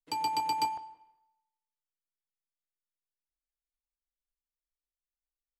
Winner Bell Game Show
Game Show Bell. You're a winner!
bell, game-show, winner, winner-bell